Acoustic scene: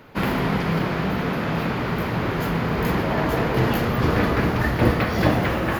subway station